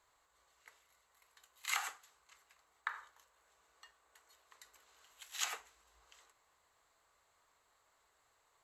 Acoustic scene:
kitchen